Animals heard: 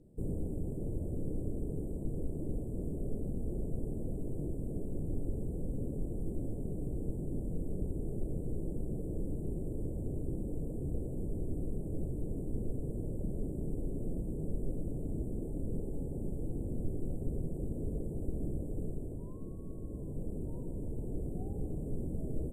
Common Potoo